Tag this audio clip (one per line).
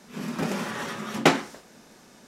chair
furniture
squeaky
tiled
wood